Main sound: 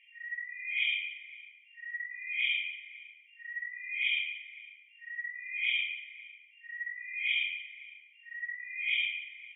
alarm